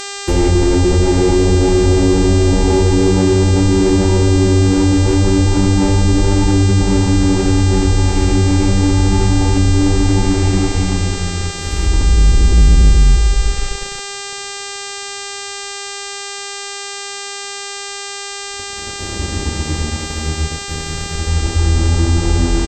Ghost Activity 2
Ghostly moans.
Hunting trolls since 2016!
BTC: 36C8sWgTMU9x1HA4kFxYouK4uST7C2seBB
BAT: 0x45FC0Bb9Ca1a2DA39b127745924B961E831de2b1
LBC: bZ82217mTcDtXZm7SF7QsnSVWG9L87vo23
creepy, ghost, halloween, haunted, phantom, scary, spectre, spooky